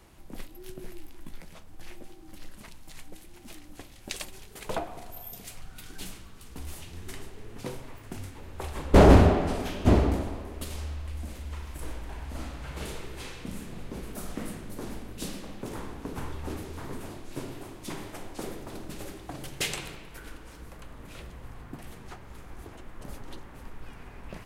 sunday wilda1 200311
20.03.2011: about.14.00. Gorna Wilda street in Wilda district in Poznan. sunday ambience: some cars, birds, almost no people. a kind of silence and laziness.